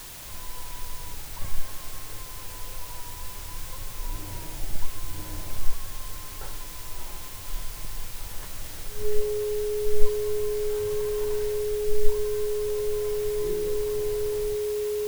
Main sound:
mosquito